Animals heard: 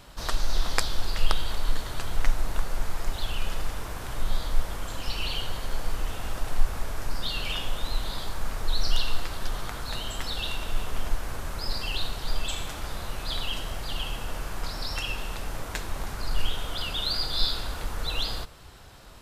Eastern Phoebe, Ovenbird, Red-eyed Vireo, Unknown Mammal